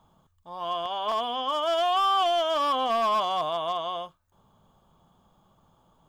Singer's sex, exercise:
male, scales